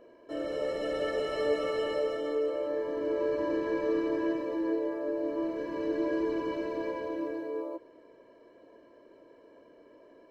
Pablo Escobar's Reflections / WW2
Pablo Escobar's Reflections
Insights into Escobar's thoughts, emotions, his inner world. Ride the highs of freedom, sink into sadness, relive untold memories, and get lost in a haunting beauty that defies description. This is the epic echo of a life lived on the edge — Larger Than Life.
WW2
This soundscape works also as a WW2 theme, when someone says farewell and is supposed to never come back : Farewell, Arrivederci, Au Revoir, Tschüss, Adios
adios, arrivederci, au, escobar, farewell, goodbye, love, movie, pablo, revoir, tschuss, war, world, world-war, ww2